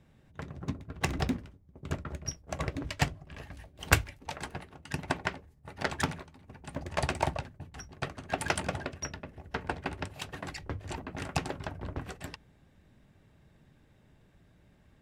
door knob rattling wood door
wood, door, knob, rattling